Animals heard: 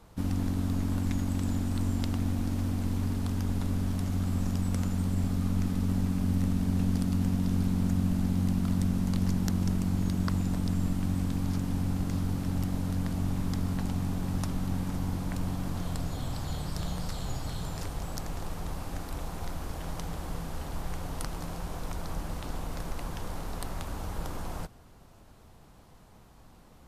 Blackburnian Warbler, Ovenbird